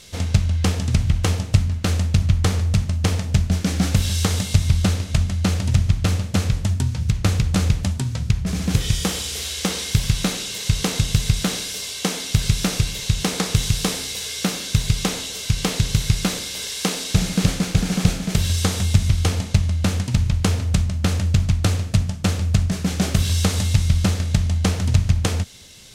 PUNK RocK Drums 200 bpm made in Garageband By Troy L. Hanson
track, backing